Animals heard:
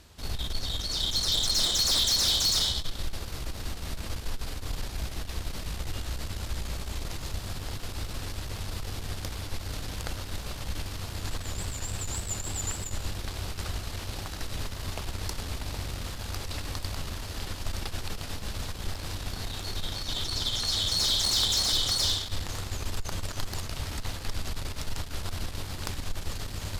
Black-and-white Warbler, Ovenbird